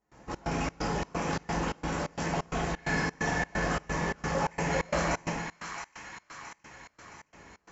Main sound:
pump